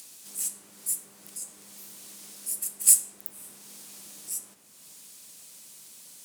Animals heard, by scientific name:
Isophya rhodopensis